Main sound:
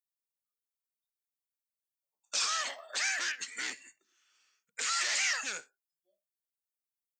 cough